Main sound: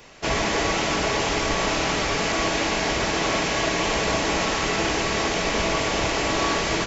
fan